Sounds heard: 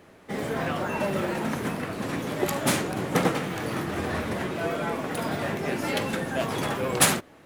crowd, human group actions